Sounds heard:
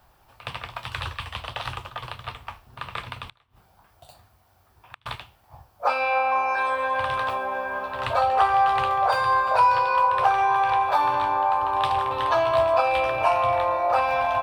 keyboard typing, phone ringing